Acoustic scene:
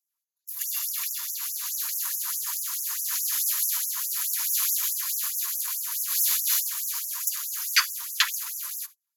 kitchen